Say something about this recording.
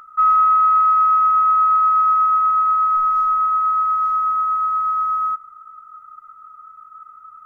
singing-bowl-wood02
Another recording of the same singing bowl played with the wood part of the mallet. This is supposed to match the third chakra, also known as the throat chakra.
bowl, tibetan